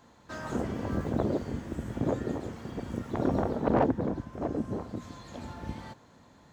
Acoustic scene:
street